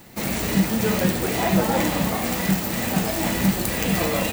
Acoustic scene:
restaurant